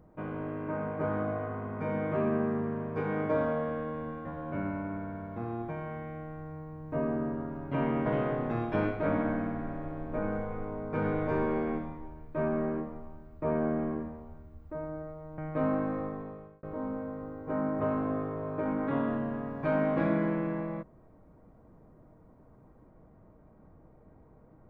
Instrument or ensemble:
solo piano